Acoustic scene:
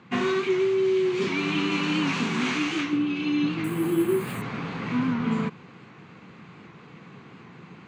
cafe